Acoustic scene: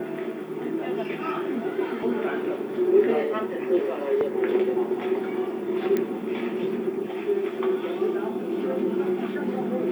park